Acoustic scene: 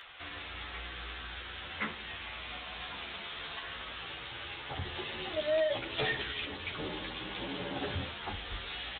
kitchen